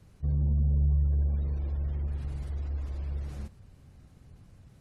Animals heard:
Red-eyed Vireo